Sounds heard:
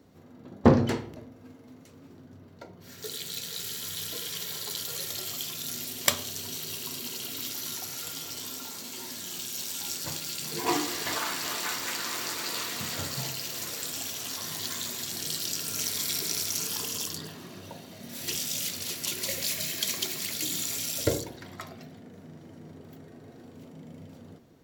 door open close, light switch, running water, toilet flushing